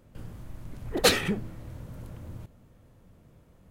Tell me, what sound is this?
sneezing. Microphone used was a zoom H4n portable recorder in stereo.
ambient, field, Human, recording